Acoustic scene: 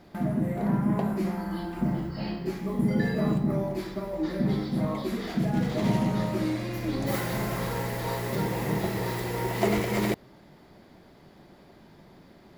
cafe